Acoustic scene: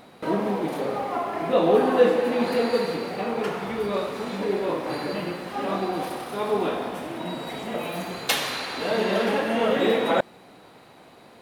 subway station